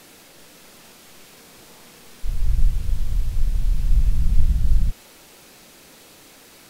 Earthquake **audible only with appropriate speakers**
This is an example of a low-frequency sound often recorded through the hydrophone on the MARS cabled observatory - an earthquake. This magnitude 3.8 earthquake occurred on July 18, 2016 at 05:53:31 UTC (USGS data). It was part of a small earthquake swarm along the San Andreas Fault, approximately 50 miles east of the hydrophone. All quakes in this swarm, with magnitudes as low as 1.9, were detected by the hydrophone. We have recorded as many as 40 earthquakes within a single day. The original recording was normalized, and speed was increased 5X to make the low frequency sound more audible. Still, subwoofer or headphones are recommended.